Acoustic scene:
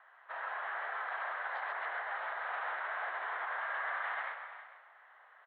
street